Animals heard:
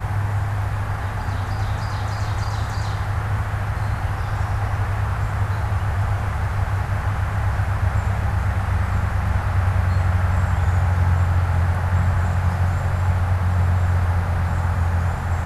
Ovenbird